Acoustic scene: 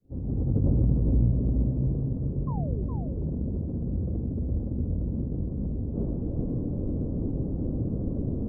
residential area